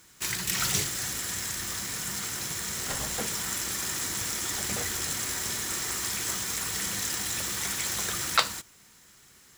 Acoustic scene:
kitchen